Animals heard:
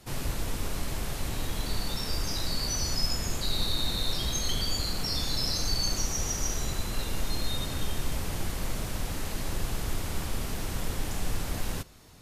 Hermit Thrush, Winter Wren